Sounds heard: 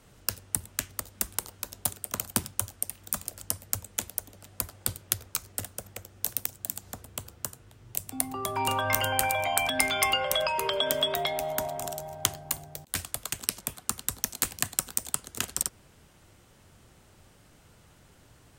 keyboard typing, phone ringing